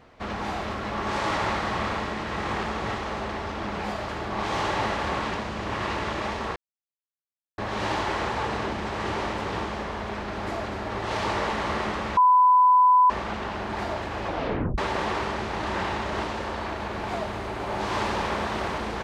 RingbahnWirdRepariert Sound2
field recording construction side train track bed industrial agressive massive hard